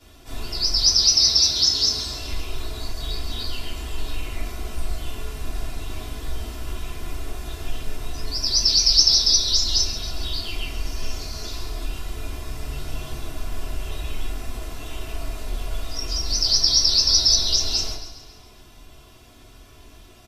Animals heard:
Chestnut-sided Warbler, Mourning Warbler, Red-eyed Vireo